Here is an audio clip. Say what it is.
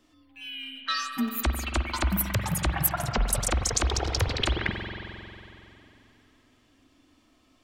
I collect all kinds of great glitch stuff, usually form odd artifacts I find in my recordings. Glitch Beats and Sound effects are awesome. I love this stuff.